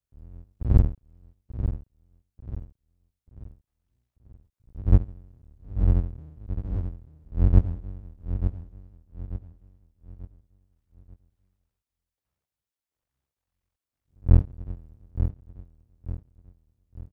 Filtered & Amplified - 21432 daveincamas May 18 1980 Mt. St. Helens Eruption From 140 Miles Away
This is a filtered and heavily amplified version of daveincamas "Mt. St. Helens Eruption From 140 Miles Away" recording. I examined the sound in a spectral analyser and filtered all the sounds that were not related to the low-frequency booms.
volcano, explosion, field-recording, eruption, mt-st-helens, remix